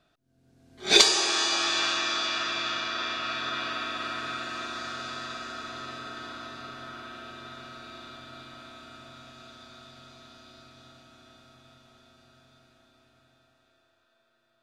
cYmbal Swells Royer-034
i was demoing the new Digital Performer 10.1 with a Royer R-10 pair in Blumlein array but wanted to check out one of the ribbons because it possibly sounded blown so i went ahead not bothering to create a new mono file. the mic was tracked through a Yamaha mixer into Digital Performer via a MOTU 624. i have various cymbals including a Paiste hi-hat and a Zildjian ride which i bowed or scraped. there is an occasional tiny bit of noise from the hard drive, sorry. it has the hiccups.
some of these have an effect or two like a flange on one or more and a bit of delay but mostly you just hear the marvelous and VERY INTERESTING cymbals!
all in my apartment in NYC.